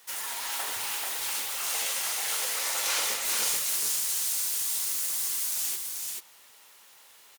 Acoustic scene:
restroom